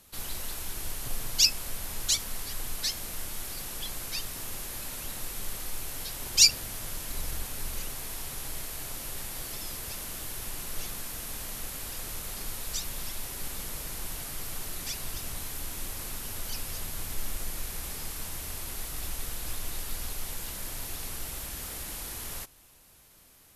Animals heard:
Hawaii Amakihi, House Finch